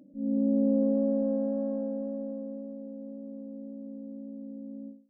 minimoog vibrating C-4
Short Minimoog slowly vibrating pad